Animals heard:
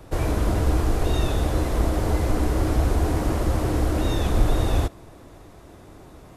Blue Jay